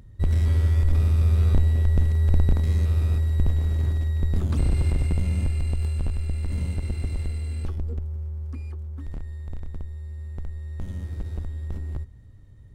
Digital Takeoff
Sound experiment: Like a flatbed scanner taking off into space
abstract, digital, electronic, experiment, glitch, lo-fi, modulation, noise, sci-fi, sound-design, synthesis